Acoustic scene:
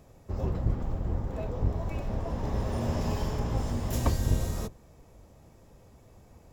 bus